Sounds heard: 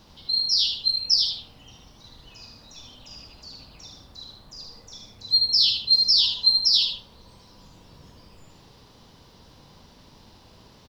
bird vocalization and bird call and bird song, bird, wild animals, animal